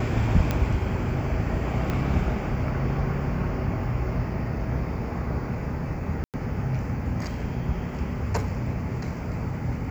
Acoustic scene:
street